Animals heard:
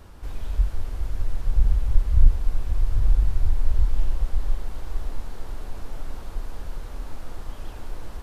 Red-eyed Vireo